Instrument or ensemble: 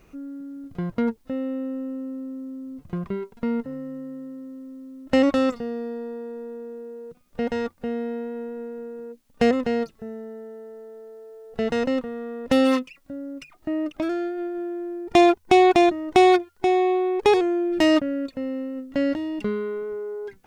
acoustic guitar